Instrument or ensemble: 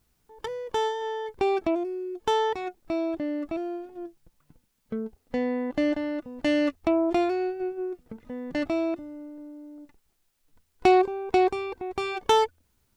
acoustic guitar